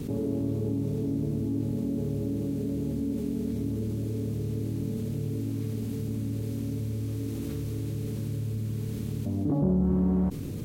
"Noir" Reel by Hainbach
Created by Hainbach aka Stefan Paul Goetsch, formatted for use in the Make Noise soundhack Morphagene.
"I call it Noir, since it is has a vibe of film noir to it. I made this with scoring for picture or theatre in mind, recording piano, percussion, synths on a Telefunken M15 and Nagra III and playing that back on half speed. All music is harmonically related, so it should not grind too much when switching apruptly. I left some space for new splices in the end, as I feel that makes it more playable."